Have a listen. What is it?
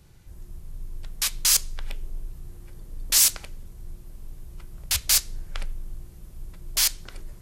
spray mist
spraying a scent.
body-mist, spray